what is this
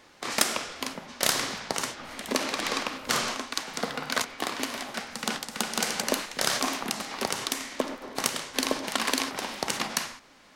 plastic bottle granulation
sound of plastic bottle being crushed, granulation applied to the original sound. Natural reverb from basement. Recorded with Zoom H1
plastic, bottle, granulation